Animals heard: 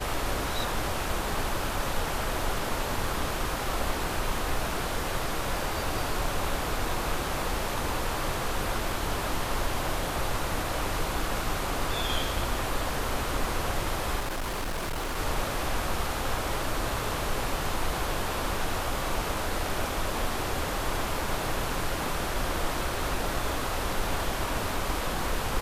Blue Jay